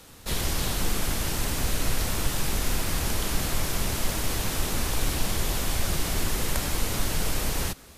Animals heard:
Ovenbird